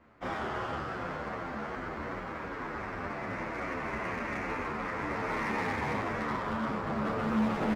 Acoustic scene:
street